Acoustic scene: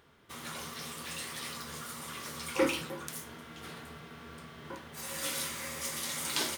restroom